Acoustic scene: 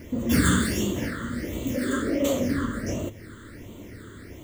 cafe